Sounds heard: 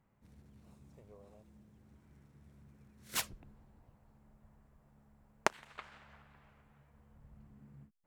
fireworks, explosion